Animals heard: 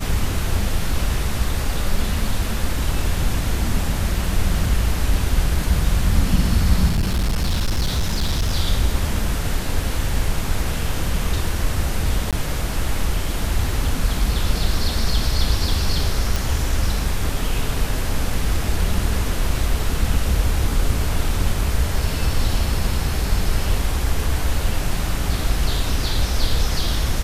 Northern Parula, Ovenbird, Pine Warbler